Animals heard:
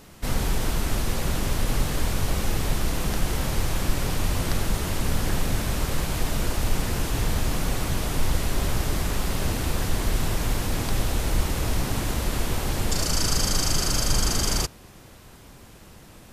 Red Squirrel